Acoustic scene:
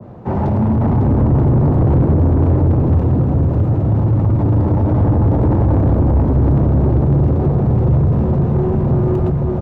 bus